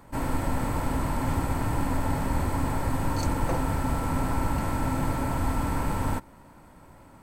PC fans and hard drive closeup
Closeup recording of the backside of a tower PC, fans and the harddrive can be heard. Neighbor is banging around, you may need to loop a smaller part.
fan, PC